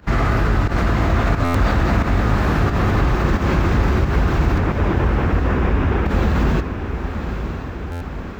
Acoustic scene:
street